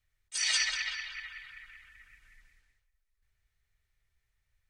Knife slapback
Sharpening a knife with added delay and reverb.